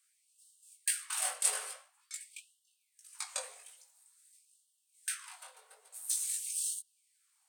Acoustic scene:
kitchen